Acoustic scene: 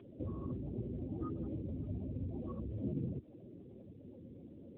residential area